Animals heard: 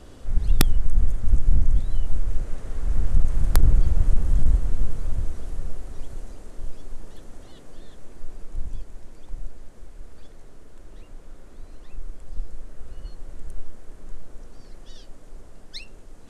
Hawaii Amakihi